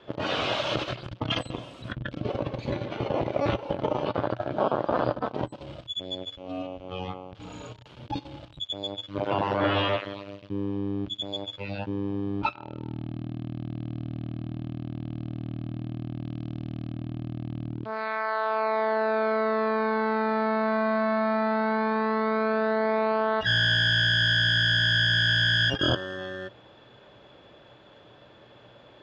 Strongly dehissed, normalized, both channels mixed together.